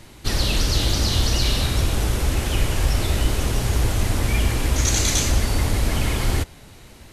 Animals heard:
Gray Catbird, Ovenbird